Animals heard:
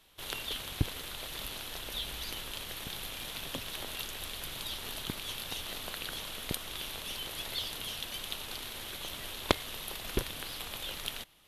Hawaii Amakihi